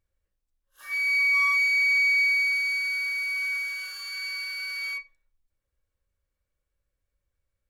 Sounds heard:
wind instrument and woodwind instrument, musical instrument, music